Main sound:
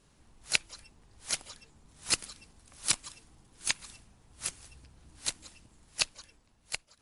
lawn mower